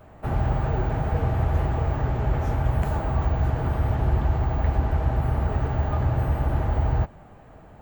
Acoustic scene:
bus